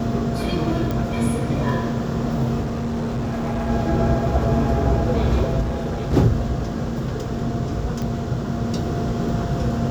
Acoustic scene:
subway